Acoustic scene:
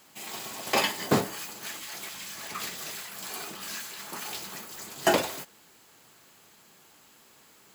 kitchen